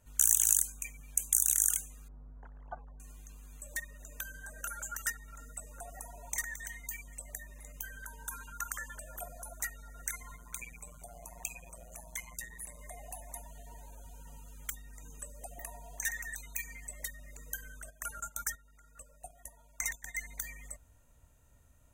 My "le Petit Prince" music box
humming, little-prince, melody, music-box, musicbox